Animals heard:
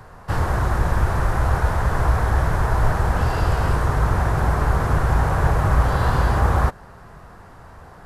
Gray Catbird